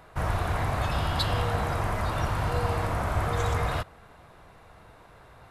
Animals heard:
Mourning Dove, Red-winged Blackbird